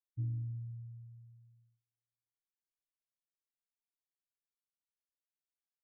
Shaman Hand Frame Drum 04
Shaman Hand Frame Drum
Studio Recording
Rode NT1000
AKG C1000s
Clock Audio C 009E-RF Boundary Microphone
Reaper DAW
percussion, shaman, drum, hand, frame, shamanic, percs, percussive, bodhran, drums, sticks